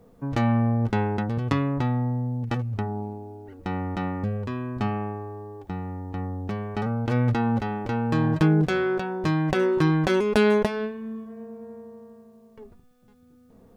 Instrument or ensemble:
acoustic guitar